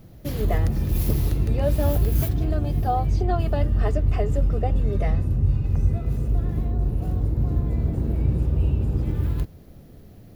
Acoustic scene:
car